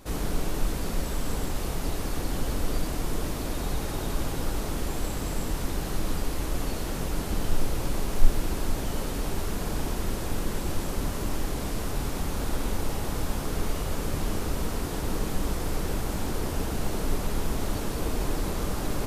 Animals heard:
Golden-crowned Kinglet, Winter Wren